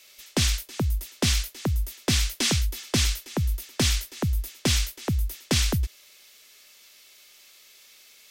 trance beat 140bpm
hard, house, cool, repeat, trance, guitar, loop, beat, 140bpm, piano, smooth